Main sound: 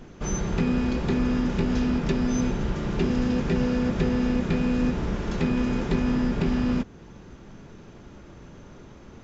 slide rail